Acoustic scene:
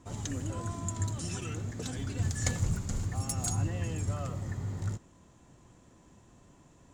car